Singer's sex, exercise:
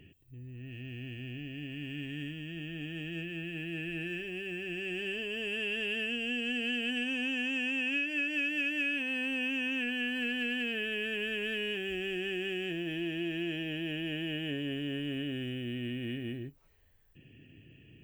male, scales